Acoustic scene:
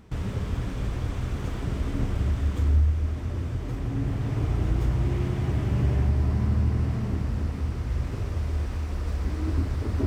bus